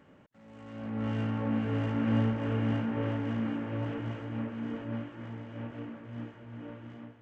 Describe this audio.
An acoustic guitar chord recorded through a set of guitar plugins for extra FUN!
This one is just plain ol' A.